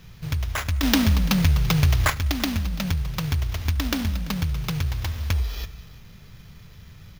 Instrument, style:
drum kit, rock